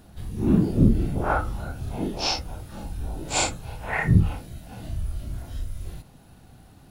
mosters of the abyss2 (PS)
Isn't Paulstrech a wonderfull program? Supernatural voices seem to emanate from beyond the grave in this sound stretched with Paulstretch.
breathy, eery, synthetic, air, ghost, wind, breath, streched-sounds, supernatural, paulstretch, synthetic-vocal, processed, wisper, evil, ethereal, scary, horror